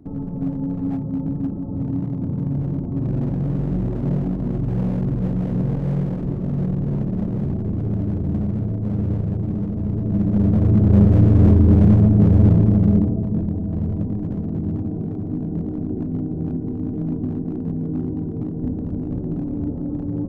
DEPTHS OF HELL'S SOUND BY KRIS KLAVENES
hope u lie it did it on keyboard on ableton live :D
creepy, depths-of-hell, dramatic, haunted, nightmare, old, sinister, sound, spooky, terrifying, terror